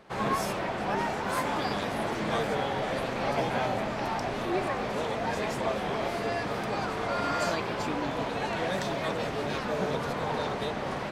Fenway Park Sep 19 2010
At a Boston Red Sox game, Fenway Park, 19 September 2010. Pizza and hot dog vendors. People in the crowd talking and cheering.